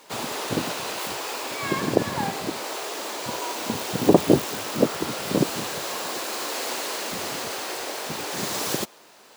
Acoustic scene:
residential area